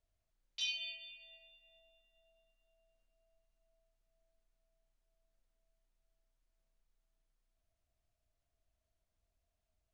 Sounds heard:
bell